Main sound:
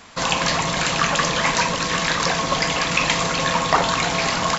pump